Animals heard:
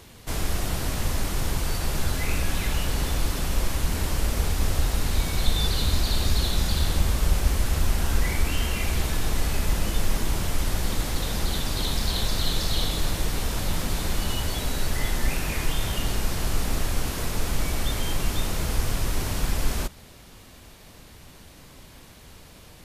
Hermit Thrush, Ovenbird, Swainson's Thrush